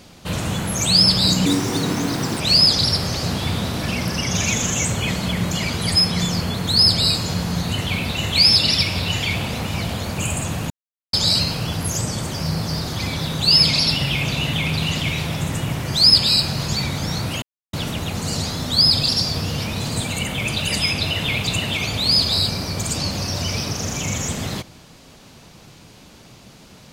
SpringEarlyMorningBirdsTWOCreekHabitatApril10th2013
This time of year is very vibrant in the woods of southern Illinois...this chorus of warblers and other similar songbirds, was recorded using my H4N recorder and the built-in microphones.
Enjoy the natural soundscape!
forest, field-recording, birds, woods